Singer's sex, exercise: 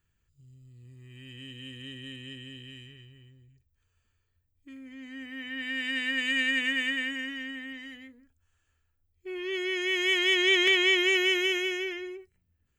male, long tones